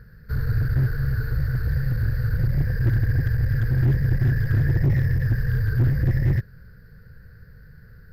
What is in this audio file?
heavy)windthroughcarwindow
Wind sound made by large amount of stretching a wave
mainly processed by the Gverb module in Audacity.
gusty, weather, whistling